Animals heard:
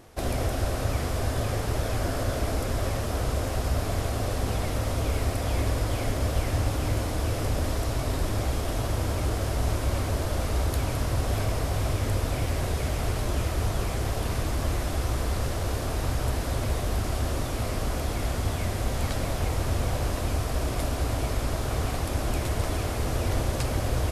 Northern Cardinal